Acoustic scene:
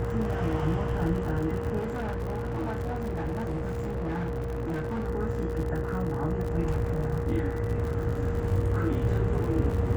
bus